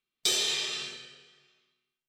Drum kit sampled direct to my old 486DX no processing unless labeled. I forget the brand name of kit and what mic i used.
cymbal, drum, kit, percussion